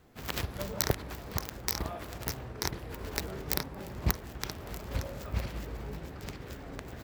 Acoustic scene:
residential area